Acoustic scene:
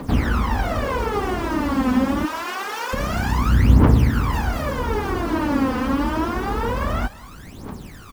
street